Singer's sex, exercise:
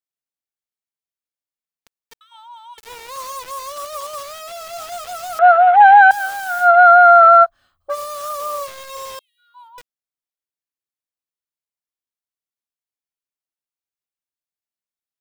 female, scales